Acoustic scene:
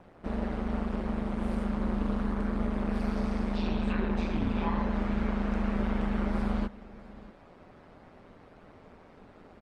elevator